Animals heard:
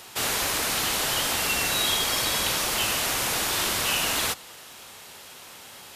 Hermit Thrush